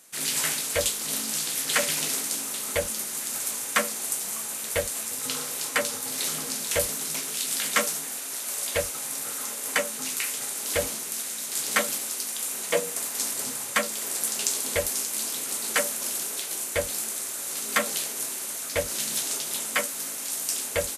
A loop of a grandfather clock with the sound of a shower in the background